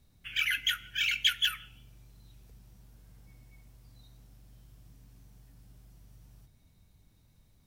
The sound of a blackbird in the morning.
Bird, Germany, Morning